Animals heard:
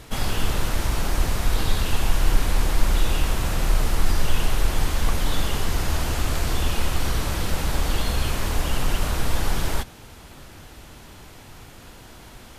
Red-eyed Vireo